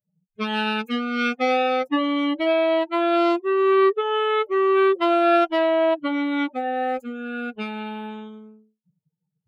Sax Tenor - A minor
Part of the Good-sounds dataset of monophonic instrumental sounds.
instrument::sax_tenor
note::A
good-sounds-id::6153
mode::natural minor
Aminor, good-sounds, neumann-U87, sax, scale, tenor